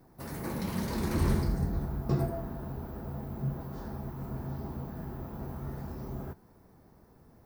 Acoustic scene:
elevator